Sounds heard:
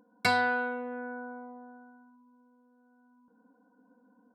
acoustic guitar, guitar, plucked string instrument, musical instrument, music